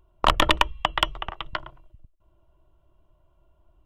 Tube Rock Rattle
Tossed a rock into an unused large PVC sewer drain laying on a construction site.